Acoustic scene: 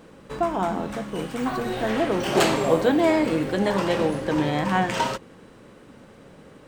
crowded indoor